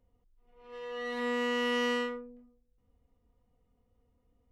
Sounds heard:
bowed string instrument, musical instrument, music